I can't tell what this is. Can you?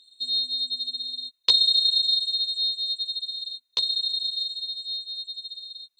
Electonic-whistle-1-Tanya v
whistle, sfx